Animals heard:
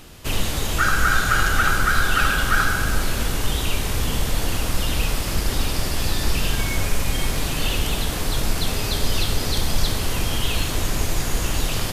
American Crow, Black-and-white Warbler, Chipping Sparrow, Hermit Thrush, Ovenbird, Red-eyed Vireo